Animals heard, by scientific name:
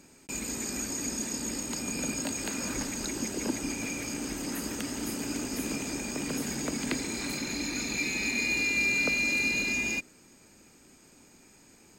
Quesada gigas